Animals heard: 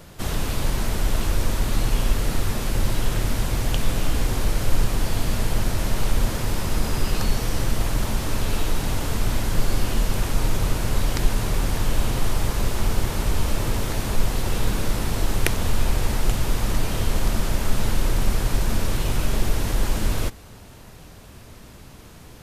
Black-throated Green Warbler, Red-eyed Vireo